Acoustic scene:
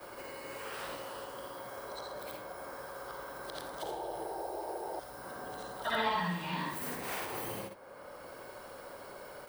elevator